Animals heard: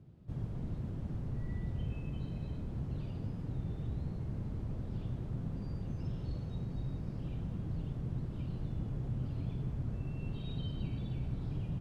Eastern Wood pewee, Hermit Thrush, Red-eyed Vireo